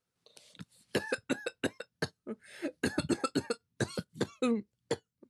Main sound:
cough